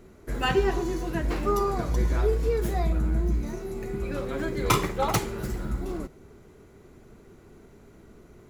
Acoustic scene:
restaurant